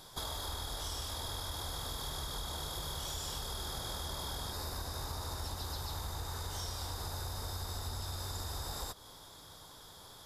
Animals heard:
American Goldfinch, Gray Catbird